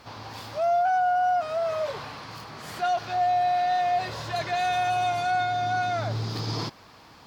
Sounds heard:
yell, shout, human voice